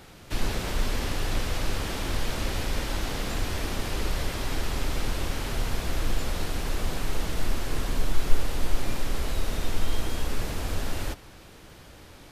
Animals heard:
Black-capped Chickadee